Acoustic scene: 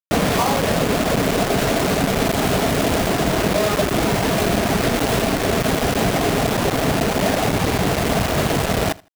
subway station